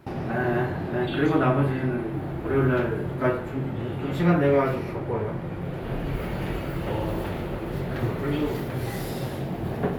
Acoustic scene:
elevator